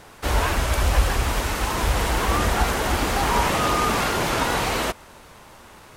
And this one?
Beach goers and surf
Recorded on Clearwater Beach Florida USA. While doing a story for broadcast I thought, the sounds around me might be helpful to someone somewhere. This was June 10, 2013, about 10:30am. Enjoy.
Florida, goers, surf, Clearwater, gulls, beach